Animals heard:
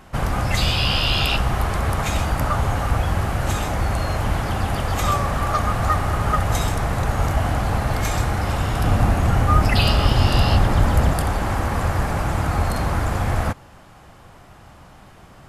Canada Goose, Common Grackle, Red-winged Blackbird